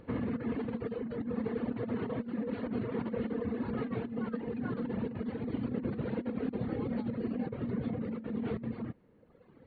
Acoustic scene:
subway